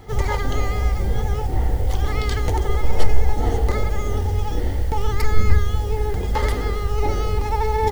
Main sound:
mosquito